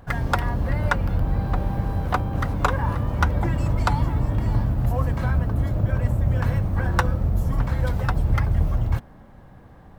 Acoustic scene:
car